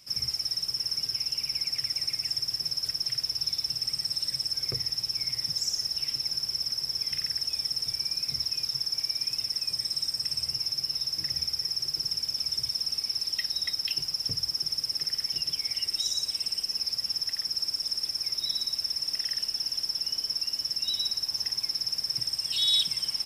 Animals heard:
African Bare-eyed Thrush, Fork-tailed Drongo, Klaas's Cuckoo